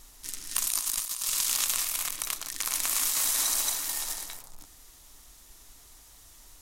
A sound of filling cereal into a bowl.
bowl, cereal, filling